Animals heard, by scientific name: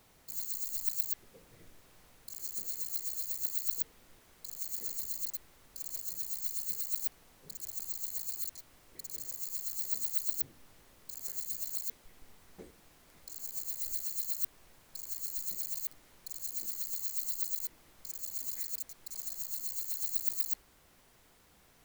Parnassiana coracis